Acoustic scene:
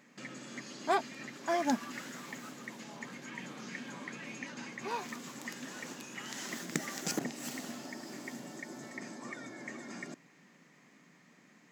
car